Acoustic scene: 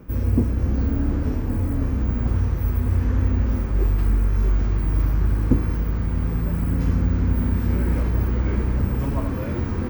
bus